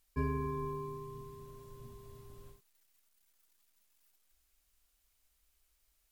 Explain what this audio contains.
Relatively soft impact, glancing blow